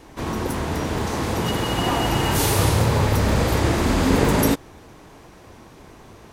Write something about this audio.
This is a recording of the ambiance of Downtown Vancouver BC in Canada. Taken with my Sony stereo recorder. Enjoy.